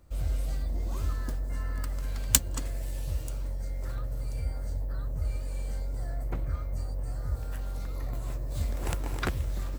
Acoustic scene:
car